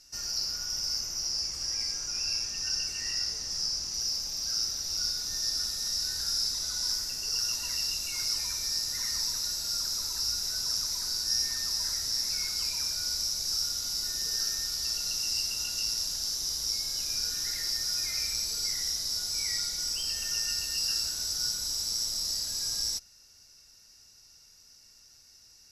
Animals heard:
Amazonian Motmot, Hauxwell's Thrush, Little Tinamou, Thrush-like Wren, White-throated Toucan